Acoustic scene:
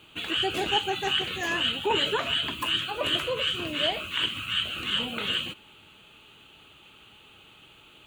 park